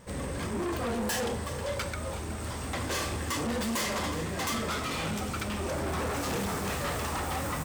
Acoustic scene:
restaurant